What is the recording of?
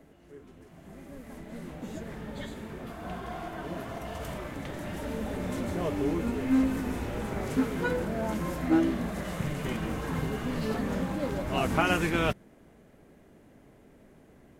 China Singing 2
Old folks singing to their hearts' content in Beijing Central Park. One guy playing the accordion and about 30 people singing in a group.